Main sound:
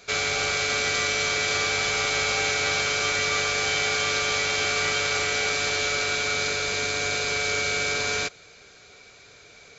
pump